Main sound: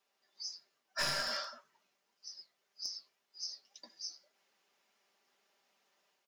sigh